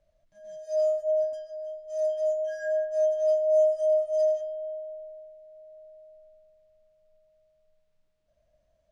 Sliding a finger around the rim of a wet wine glass, which is full of water.